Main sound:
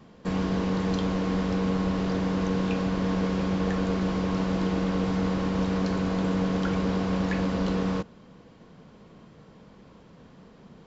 pump